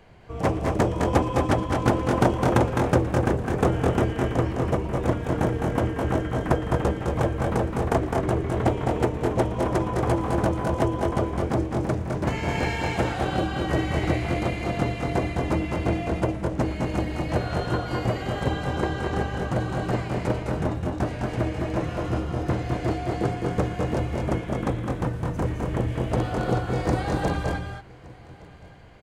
Indigenous Peoples Performance @ Seattle MLK Day March
Central District, Seattle, WA
MLK Day March
2018-01-15
I believe it was a collective of Indigenous Peoples performing this music, though I would love more context/information if you have any to provide.
DPA 4060 Microphones (stereo pair, binaural) -> Sound Devices MixPre 3